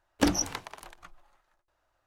Breaking a single wooden barrel.